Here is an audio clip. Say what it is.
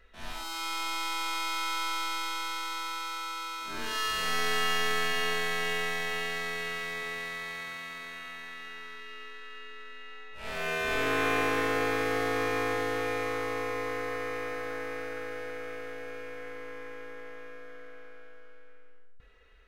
This pack comprises a series of sounds I programmed in the Aalto software synthesizer designed by Randy Jones of Madrona Labs. All the sounds are from the same patch but each have varying degrees of processing and time-stretching. The Slow Aalto sound (with no numeric suffix) is the closest to the unprocessed patch, which very roughly emulated a prepared piano.